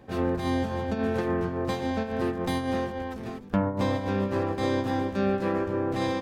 This is esey coutry music